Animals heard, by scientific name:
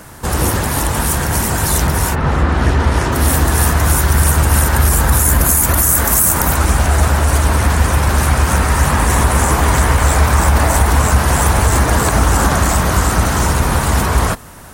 Chorthippus mollis